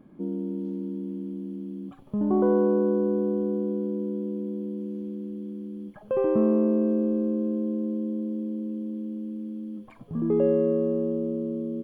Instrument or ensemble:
electric guitar